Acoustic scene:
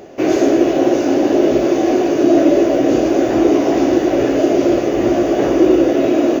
subway station